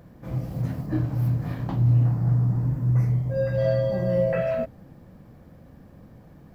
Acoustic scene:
elevator